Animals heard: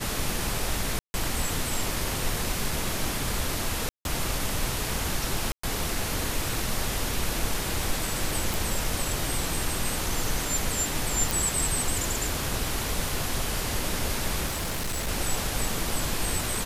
Golden-crowned Kinglet